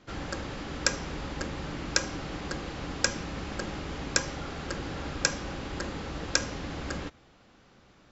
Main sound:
valve